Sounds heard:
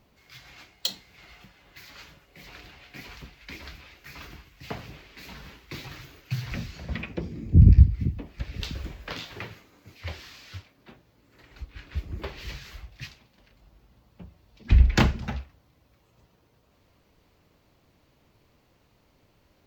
door open close, footsteps, light switch